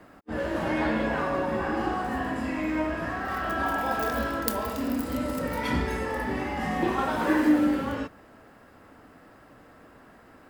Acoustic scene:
cafe